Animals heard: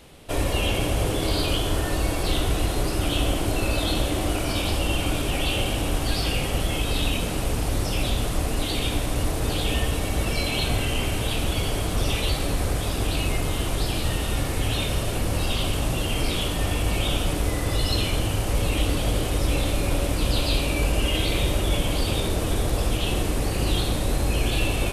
Red-eyed Vireo, Wood Thrush